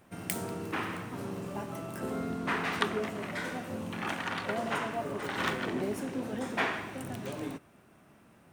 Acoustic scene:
cafe